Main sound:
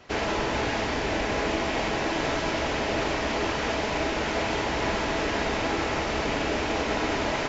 fan